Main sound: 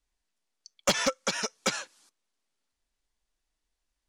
cough